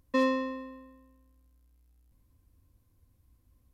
Fm Synth Tone 01